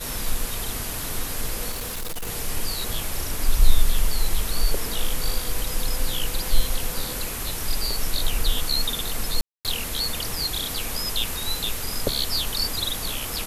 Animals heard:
Eurasian Skylark